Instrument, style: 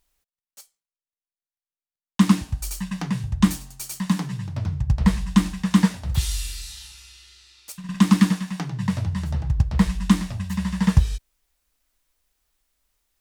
drum kit, hiphop